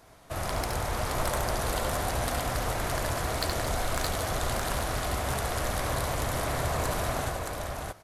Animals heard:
Canada Goose